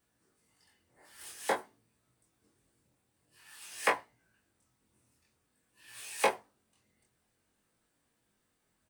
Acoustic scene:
kitchen